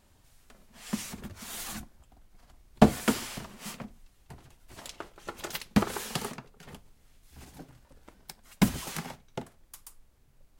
11 Manipulation with the Hardcover files
Putting hardcover into the book shelf.
Panska, Czech, Hardcover, Office, CZ, files